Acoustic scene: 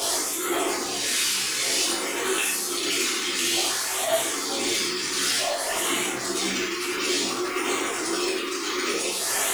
restroom